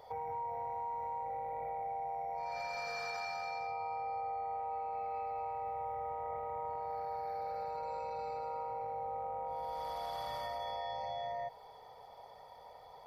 garden chimes 2 stretched pad
Luscious evolving tones derived from
"garden chimes 2" (by monterey2000), run through Metasynth's spectral synth with slow attacks. (Check monterey2000's current license on "garden chimes 2" if you use this sound).